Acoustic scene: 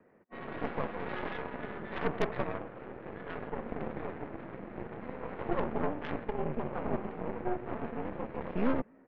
subway station